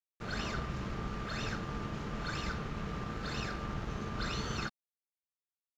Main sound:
slide rail